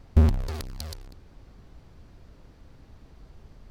Generated with SFXR. 8 bit sounds for your sound/game designing pleasure!